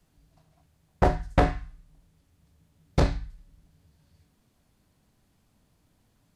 Banging the outside of a large plastic barrier that is usually filled with water while hanging the DS-40 with it's strap down through a 2 inch port and recording from the interior. Try that with a boom mic...